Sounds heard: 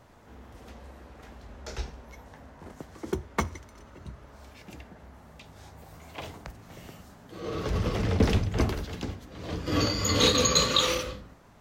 cutlery dishes, door open close, footsteps, wardrobe drawer open close